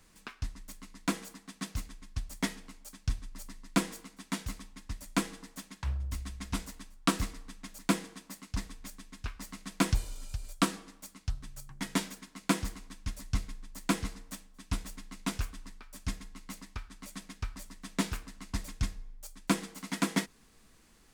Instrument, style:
drum kit, rock